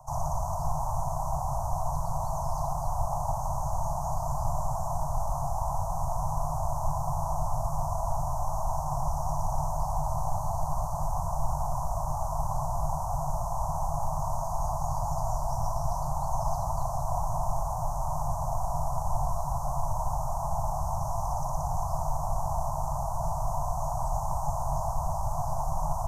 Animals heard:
American Robin, Black-throated Blue Warbler, Blackburnian Warbler, Blue Jay, Canada Warbler, Northern Parula, Pine Warbler, Swainson's Thrush